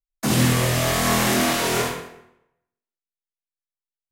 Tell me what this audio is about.
Dub Wub-2
synthesized, digital-monster, dubstep, transformers, wub, roar, ableton-live, bass